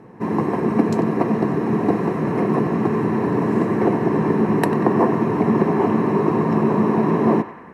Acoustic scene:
car